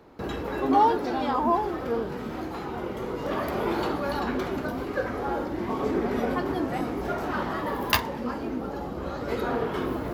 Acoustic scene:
restaurant